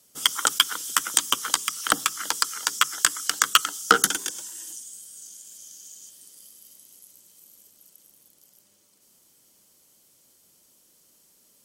Pastilla Efervescente Effervescent Pill
This is a effervescent Pill dissolving in water.